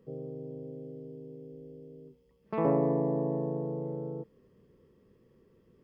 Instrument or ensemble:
electric guitar